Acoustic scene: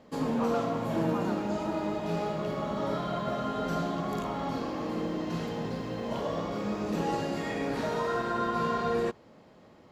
cafe